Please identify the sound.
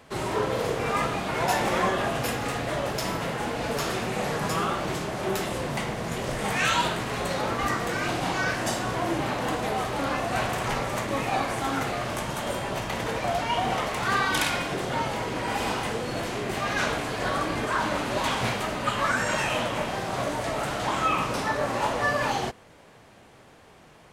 Mall Ambience
Recording made April 22, 2017 at the Mayflower Mall in Sydney, Nova Scotia, Canada in the food court while I waited for my partner to get a haircut. :) No specific special sounds to call out here; this is just good general walla for a mall scene.
Recorded on iPhone 6 Plus 128 GB
general-noise, mall, soundscape, ambiance, atmosphere, background, ambience, field-recording, background-sound, walla, ambient